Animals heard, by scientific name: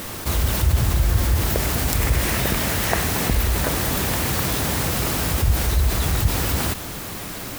Cicadetta cantilatrix